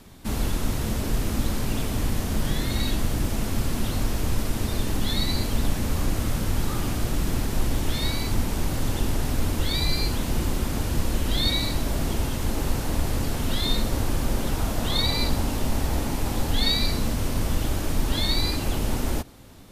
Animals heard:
Hermit Thrush, Red-eyed Vireo